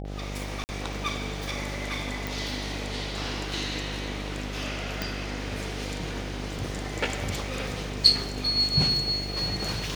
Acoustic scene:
elevator